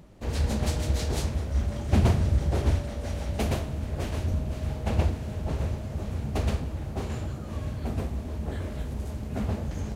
Suburb Train Gödöllő
Suburb Train from Gödöllő, Inside, stereo